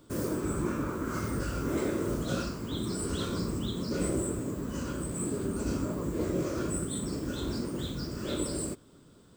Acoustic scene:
park